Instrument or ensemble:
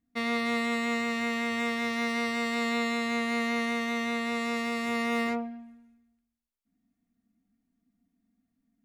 cello